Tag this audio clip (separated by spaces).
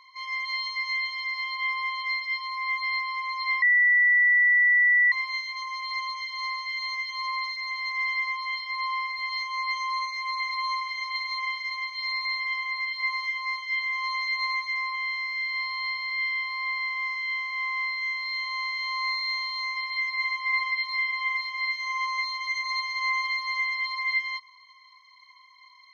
overtones ambient multisample pad